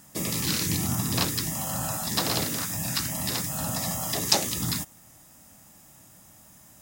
Recording computer harddisk with noises from computer fan. Microphone: Behringer ECM8000 -> Preamp: RME OctaMic -> RME QS
DeNoised with Izotope DeNoiser & Audacity
computer, harddisk, mechanical